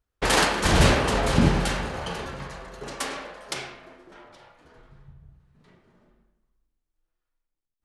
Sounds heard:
crushing